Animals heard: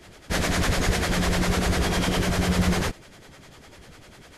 Blue Jay